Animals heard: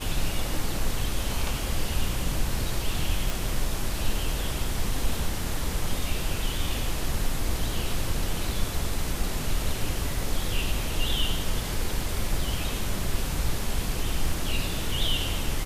Red-eyed Vireo, Scarlet Tanager